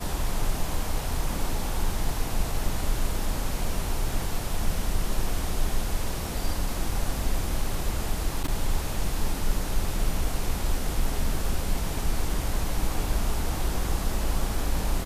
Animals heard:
Black-throated Green Warbler